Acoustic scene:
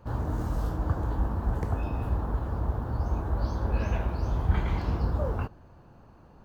park